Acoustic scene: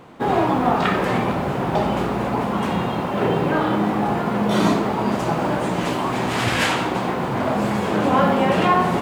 cafe